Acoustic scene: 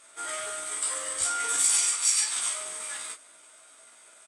cafe